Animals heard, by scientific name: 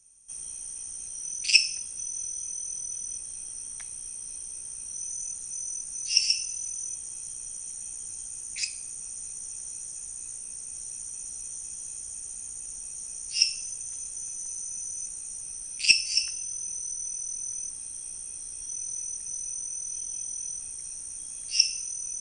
Dendropsophus minutus